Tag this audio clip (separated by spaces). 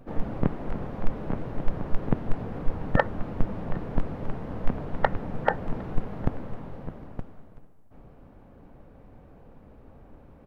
guitar tension vinyl